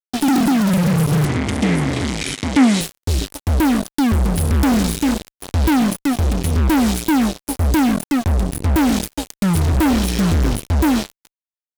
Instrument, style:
drum kit, jazz